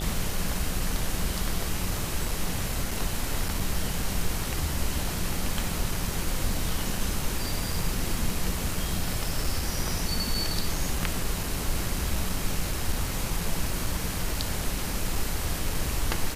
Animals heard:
Black-throated Green Warbler